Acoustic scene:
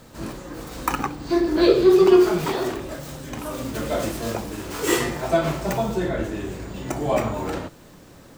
cafe